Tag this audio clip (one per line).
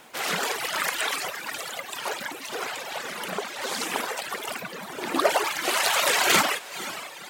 atmosphere
beach
sand
sea
small